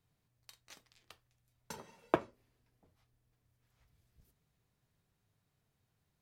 A pack of Rips and Tears recorded with a Beyer MCE 86N(C)S.
I have used these for ripping flesh sounds.
Enjoy!
flesh, tear, rip